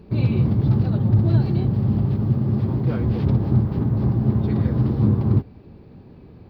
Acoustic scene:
car